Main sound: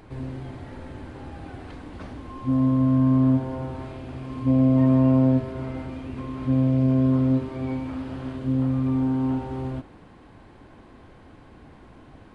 ship or boat